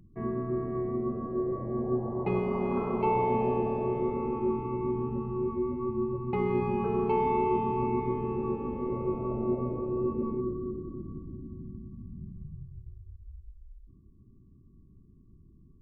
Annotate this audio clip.
Background atmospheric loop
Soothing, Atmosphere, piano